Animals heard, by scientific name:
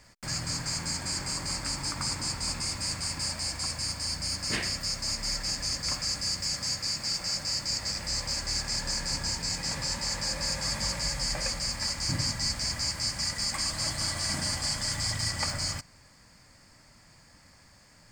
Cicada orni